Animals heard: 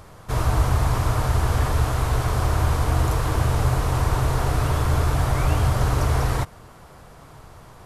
Northern Cardinal